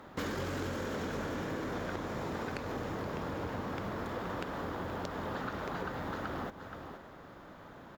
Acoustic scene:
street